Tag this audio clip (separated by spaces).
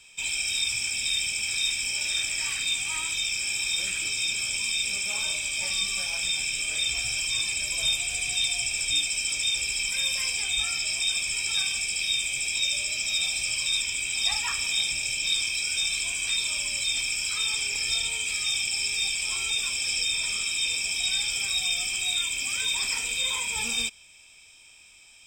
Uganda birds crickets field night